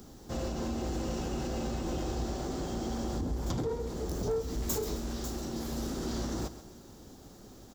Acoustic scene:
subway